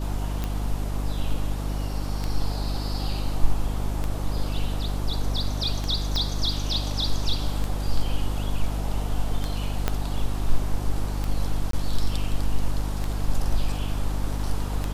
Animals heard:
Ovenbird, Pine Warbler, Red-eyed Vireo